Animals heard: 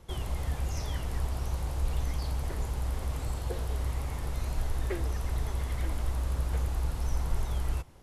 Eastern Kingbird, Northern Cardinal